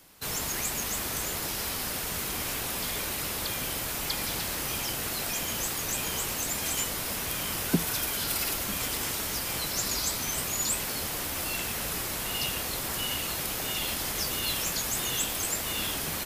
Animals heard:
Red-fronted Barbet